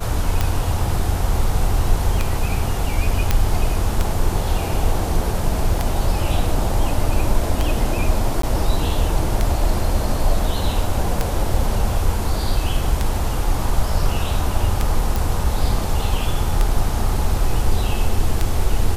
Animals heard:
American Robin, Red-eyed Vireo